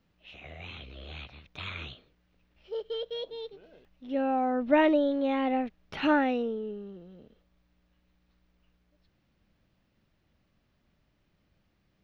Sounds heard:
child speech and kid speaking, speech, human voice